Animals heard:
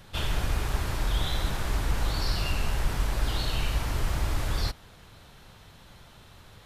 Red-eyed Vireo